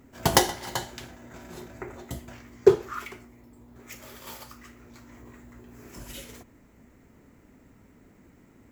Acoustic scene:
kitchen